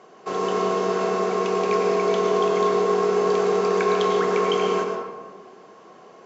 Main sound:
pump